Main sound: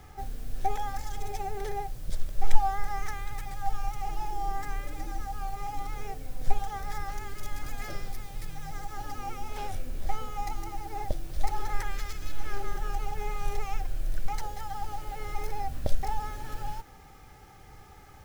mosquito